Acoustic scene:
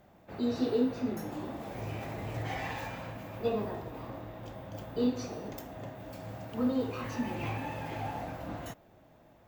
elevator